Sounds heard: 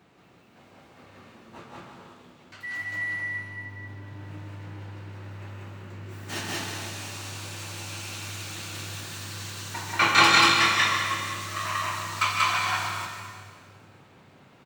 cutlery dishes, footsteps, microwave, running water